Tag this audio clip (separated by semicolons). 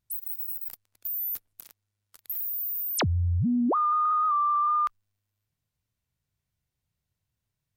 analogue; crazy; MC202